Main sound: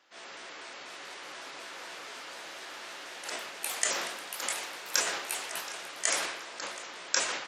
valve